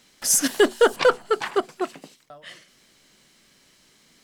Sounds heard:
giggle, laughter, human voice